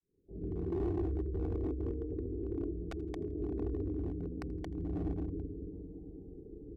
train collection - recyclart, brussels
Sounds of trains passing above an art atelier in Brussels, Belgium; the room is right below the railway, so you can hear trains making different kinds of rumbles and noises from the other side of the ceiling.
It was recorded with a Tascam HD-P2 recorder and a Sennheiser MKH50 directional microphone.
I selected only the train-passing moments, there is a metal door shaking on the background and maybe some traffic, but I think it's cool enough.